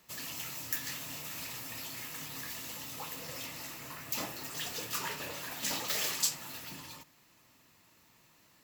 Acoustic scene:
restroom